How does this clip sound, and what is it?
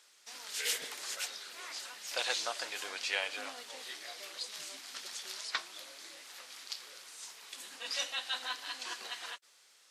star trek5
A trip to the movies recorded with DS-40 and edited with Wavosaur. Audience ambiance before the movie.